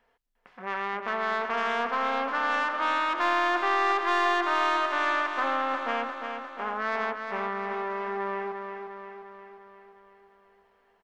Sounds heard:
trumpet, brass instrument, musical instrument, music